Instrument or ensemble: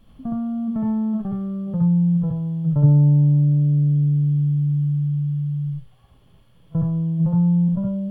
electric guitar